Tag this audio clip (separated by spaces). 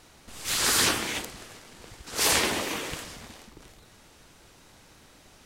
clothes clothing cotton curtain curtains structure synthetic textile texture